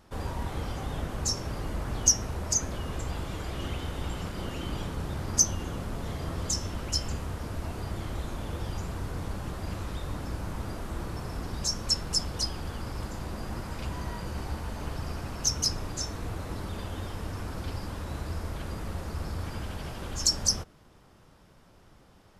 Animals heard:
Rufous-capped Warbler